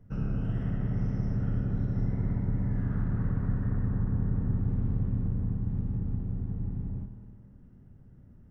deep cavern
A dark reverb laden sound like the depths of a cave with strange inhuman voices in the background. Part of my Strange and Sci-fi 2 pack which aims to provide sounds for use as backgrounds to music, film, animation, or even games.
ambience, atmosphere, cinematic, dark, electro, electronic, music, noise, processed, sci-fi, synth, voice